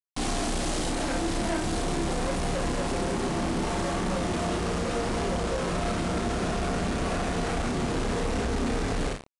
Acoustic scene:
subway